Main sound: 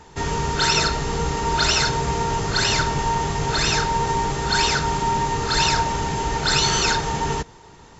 slide rail